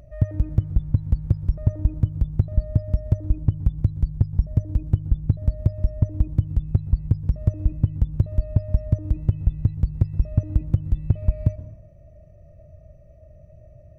Max Msp + Korg ms20